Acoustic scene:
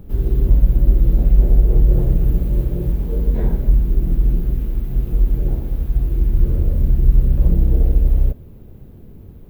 elevator